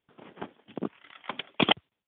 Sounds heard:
telephone, alarm